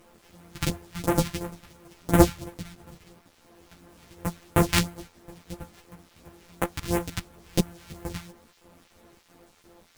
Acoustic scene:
kitchen